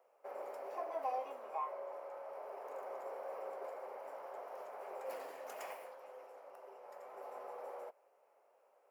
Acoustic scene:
bus